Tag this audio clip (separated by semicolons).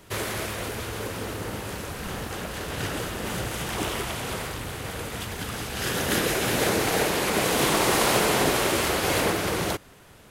field-recording; san-francisco